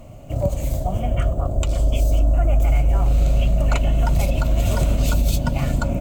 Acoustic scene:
car